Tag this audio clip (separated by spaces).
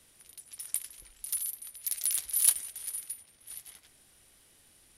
clanging rattle chains clinking rattling